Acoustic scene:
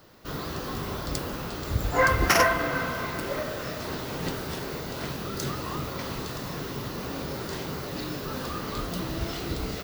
park